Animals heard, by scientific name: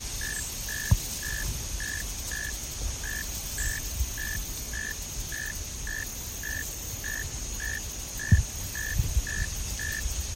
Neocurtilla hexadactyla